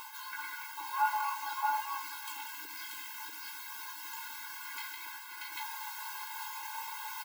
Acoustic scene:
park